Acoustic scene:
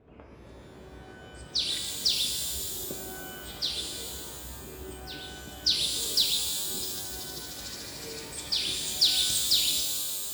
park